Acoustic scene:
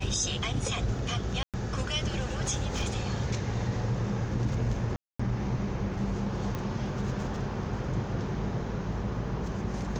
car